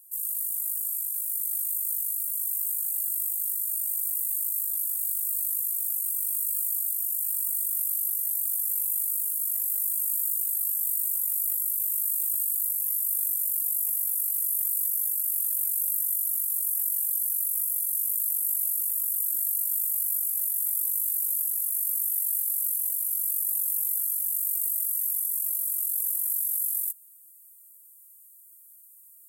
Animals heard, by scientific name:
Bradyporus oniscus